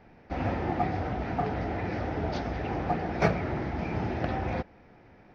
Spire Ambience Industrial
ambience of being inside a large industrial building in the far future
ambience, industrial, science-fiction, space, spaceship